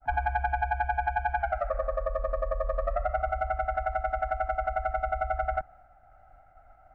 drum and bass synth loop dnb 170 BPM FM wobble